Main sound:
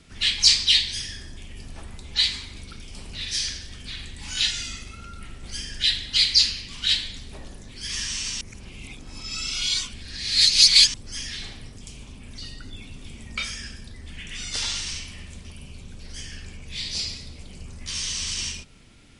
bird chirp